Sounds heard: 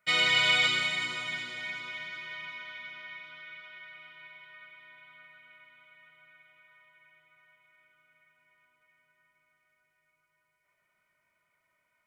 musical instrument, music